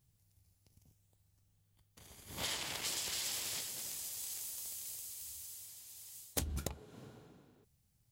Recorded for a musical with children with 2 x Schoeps MK 20 in a small AB. Additional a TLM102 close to the bottom of the bomb fur the fuse. With some room on the "explosion"
This is not the whole recording. It is cutted after the "explosion". Look or Tischbombe_3 if you will hear the things falling down as well.
bang, celebration, party, bomb, fireworks